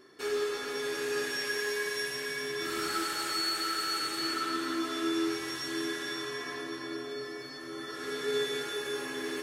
Distorted Piano created in Ableton.